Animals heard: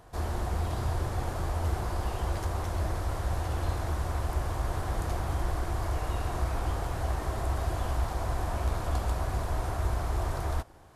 unidentified bird